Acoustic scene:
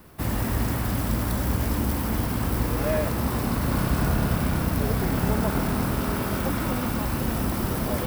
street